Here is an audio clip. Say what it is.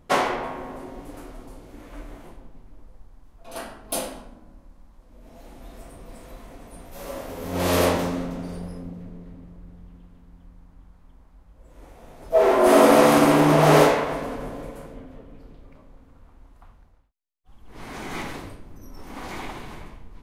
Squeaky metal bin recorded outside our hostel in Metz.
Recorded with Tascam DR05.